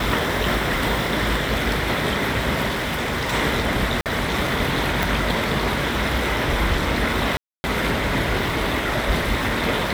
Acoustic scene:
park